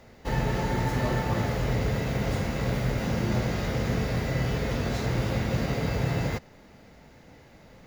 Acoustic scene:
cafe